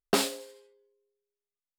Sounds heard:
snare drum, drum, percussion, musical instrument, music